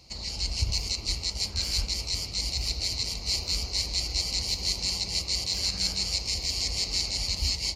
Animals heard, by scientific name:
Cicada orni